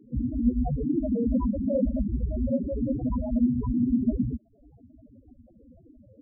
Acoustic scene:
cafe